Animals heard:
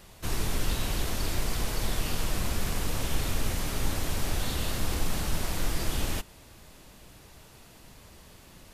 Ovenbird, Red-eyed Vireo